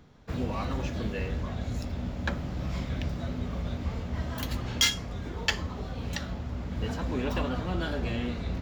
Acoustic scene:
restaurant